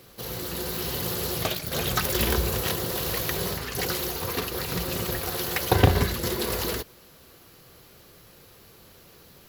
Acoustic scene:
kitchen